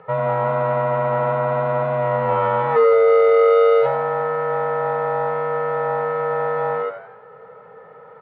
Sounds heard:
wind instrument and woodwind instrument, musical instrument, music